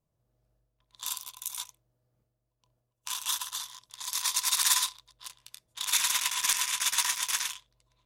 medicine bottle Handing
medicant, bottle, handing